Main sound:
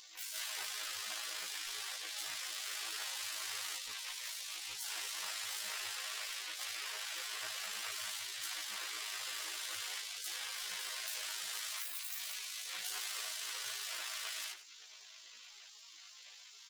slide rail